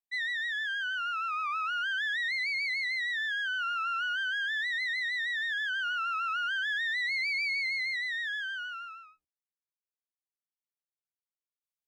HypnoTones Hi B
File contains a second collection of 4 or 5 creepy, clichéd "hypno-tones" in the theremin's highest ranges, each separated with 5 seconds of silence. Each hypnotone in the file uses a different waveform/tonal setting to give you various textural choices.
As always, these sounds are recorded "dry" so that you can tweak and tweeze, add effects, overdub and mangle them any way you like.